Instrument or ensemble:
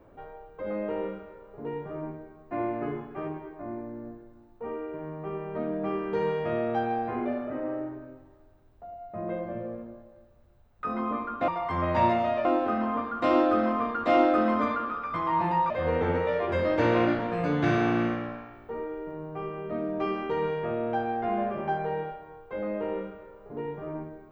solo piano